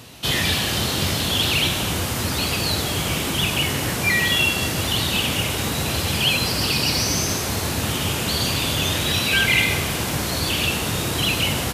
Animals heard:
Black-throated Blue Warbler, Eastern Wood pewee, Ovenbird, Red-eyed Vireo, Wood Thrush